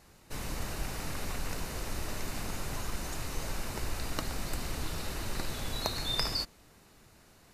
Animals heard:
Black-and-white Warbler, Winter Wren